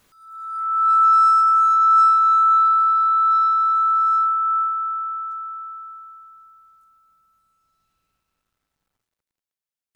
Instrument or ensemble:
vibraphone